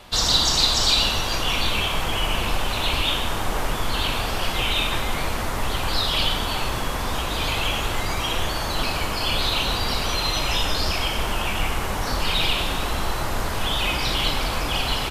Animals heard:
Black-and-white Warbler, Eastern Wood pewee, Ovenbird, Red-eyed Vireo, Rose-breasted Grosbeak, Winter Wren